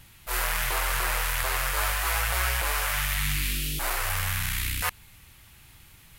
biggish saw synth e e g b 102 bpm-09
biggish saw synth e e g b 102 bpm
electronic, wave, dance, techno, rave, bass, electro, saw, acid, house, dub-step, trance, club, loop, synth